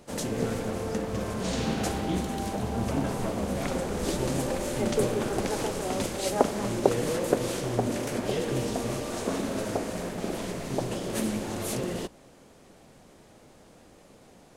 20100402.Gent.Sint Baafskathedraal.02
ambiance inside Saint Bavo Cathedral (Sint Baafskathedraal) in Gent, Belgium. Feet dragging, heel tapping, quiet talk. Olympus LS10 internal mics
cathedral, ambiance